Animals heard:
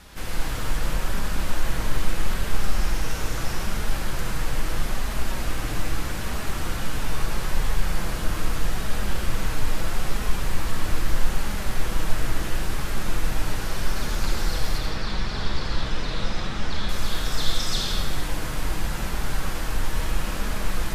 Northern Parula, Ovenbird